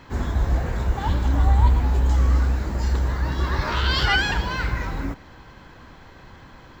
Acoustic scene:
park